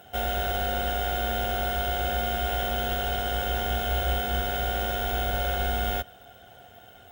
A recording of an amstrad PC1512 SD start up.
computer, startup